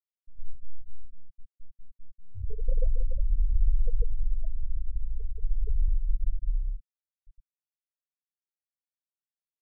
Cthulhu growl
Made in Audacity by doing a cheesy "Grr" into the mic
Send me a link to your project too! I love seeing how stuff gets used!
Cthulhu, snarl, fantasy, creatures, beast, growling, animal, voice, dinosaur, moan, groan, undead, growls, beasts, vocalization, demon, evil, demonic, dragon, roar, growl, horror, creepy, creature, zombie, monster, daemon, scary